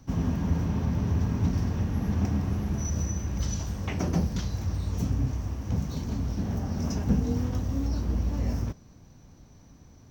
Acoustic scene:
bus